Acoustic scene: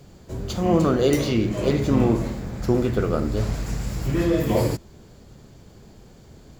restaurant